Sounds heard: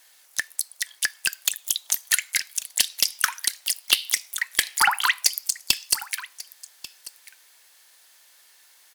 drip, liquid